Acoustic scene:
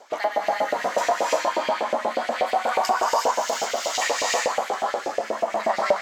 crowded indoor